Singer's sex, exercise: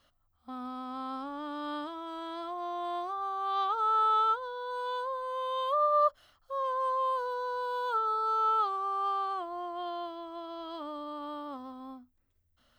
female, scales